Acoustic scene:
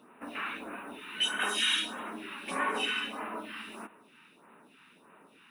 cafe